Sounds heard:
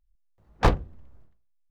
car, motor vehicle (road), vehicle